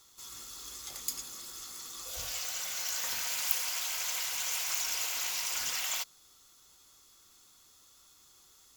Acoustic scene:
kitchen